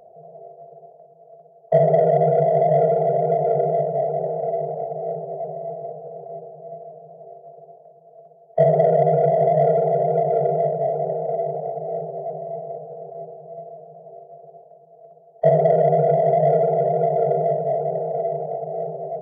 Slow higher-pitch sonar pings with a long decay.
Made in FL Studio 10